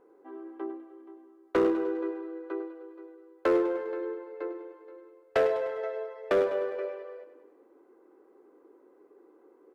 Dream Hits
This is a plucky lead sound created using Sylenth1.
Music, Plucks, Electric, Electric-Dance-Music, Loop, Lead, Hits